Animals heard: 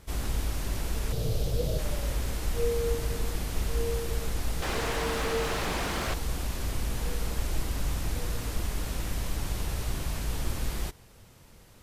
Mourning Dove